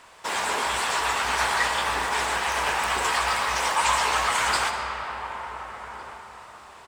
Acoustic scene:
restroom